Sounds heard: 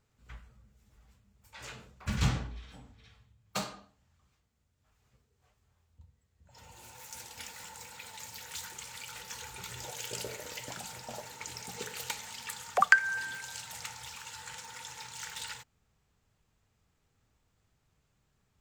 door open close, footsteps, light switch, phone ringing, running water